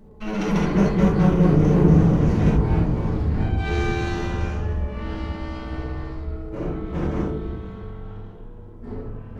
Large metal gate squeaks rattles and bangs.